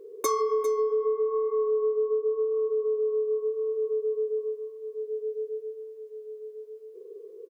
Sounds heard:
chink and clink, glass